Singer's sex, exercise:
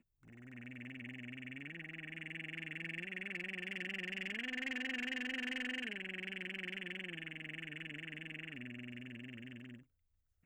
male, arpeggios